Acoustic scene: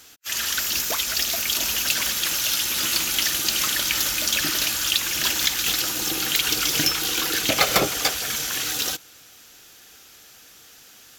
kitchen